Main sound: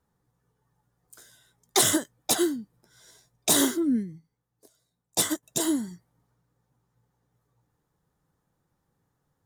cough